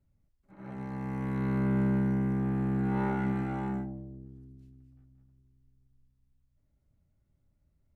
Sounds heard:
bowed string instrument, musical instrument, music